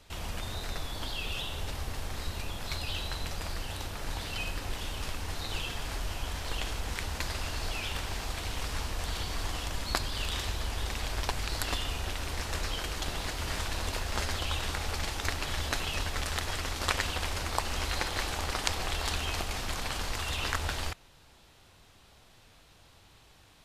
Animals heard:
Eastern Wood pewee, Red-eyed Vireo